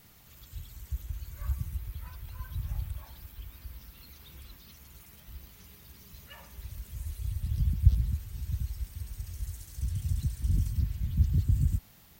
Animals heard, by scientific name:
Chorthippus biguttulus